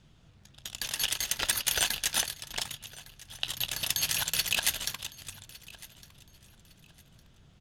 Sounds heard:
keys jangling, domestic sounds and home sounds